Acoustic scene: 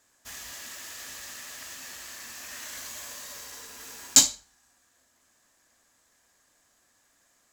kitchen